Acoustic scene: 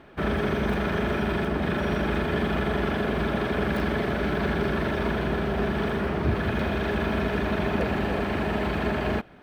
street